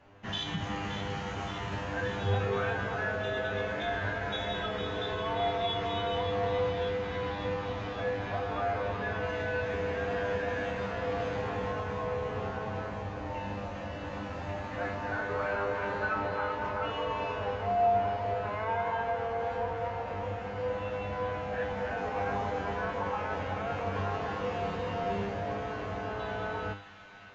Muezzin on a busy street in Giza (short recording)
A muezzin is singing in the evening in Al Mansoureya Rd, Al Haram, Gizeh, Egypt. The road is full of traffic and many people sound the horn.
Recorded from a roof top.
street, traffic